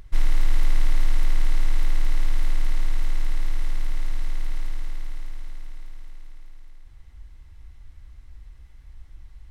03 D0 sine freehand
Some D0 18.354Hz sine drawed in audacity with mouse hand free with no correction of the irregularities, looping, an envelope drawed manually as well, like for the original graphical Pixel Art Obscur principles, except some slight eq filtering.
noise, d0, lo-fi, sine, audacity, waveform, handfree, harsh, computer, sine-wave, glitch, experimental, electronic, beep, mouse